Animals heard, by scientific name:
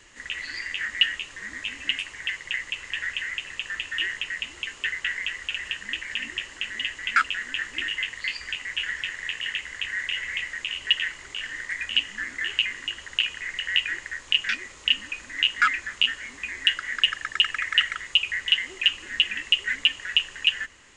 Boana bischoffi, Dendropsophus minutus, Leptodactylus latrans, Sphaenorhynchus surdus